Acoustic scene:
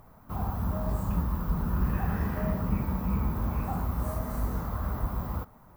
park